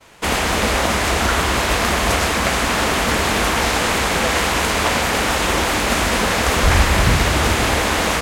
Rain Fading storm in a Yard
Heavy storm with thunderclaps that fades. This is the stereo version of a DMS recording
weather, Yard, thunderstorm, rain, lightning, storm, thunder, field-recording, Fading